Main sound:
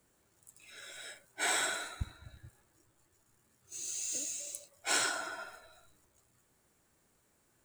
sigh